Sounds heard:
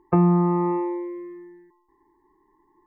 piano, keyboard (musical), musical instrument, music